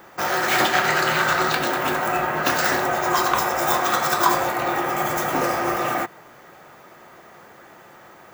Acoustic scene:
restroom